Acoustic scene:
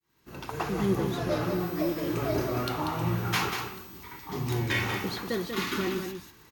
restaurant